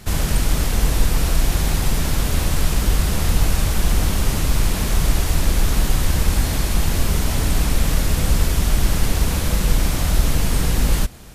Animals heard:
Black-throated Green Warbler